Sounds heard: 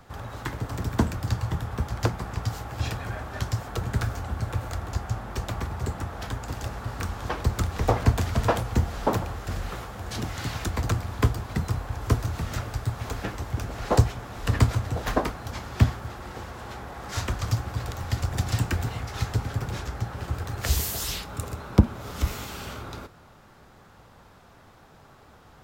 footsteps, keyboard typing